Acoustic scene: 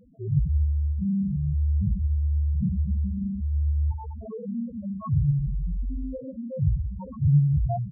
cafe